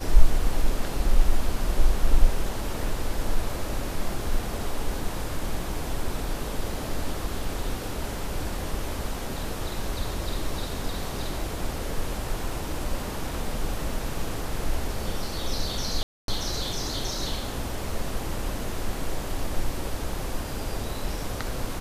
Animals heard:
Black-throated Green Warbler, Ovenbird